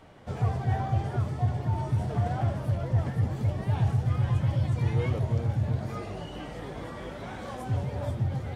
Amusement Park (Ambience)
Six Flags México ambience.
crowd, ambience, field-recording, games, outdoor, mechanical